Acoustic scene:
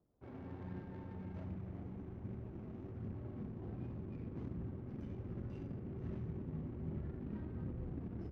cafe